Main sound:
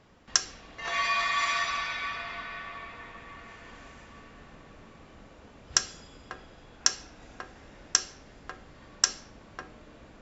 valve